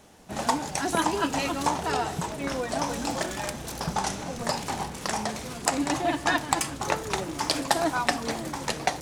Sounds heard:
livestock and farm animals and working animals, animal